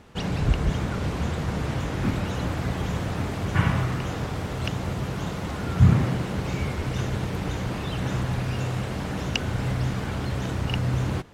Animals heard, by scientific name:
Yoyetta celis